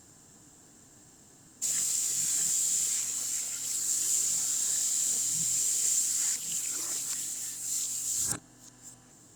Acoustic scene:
restroom